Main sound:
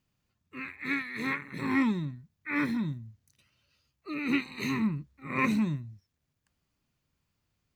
throat clearing